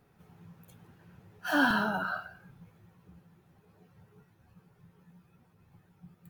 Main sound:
sigh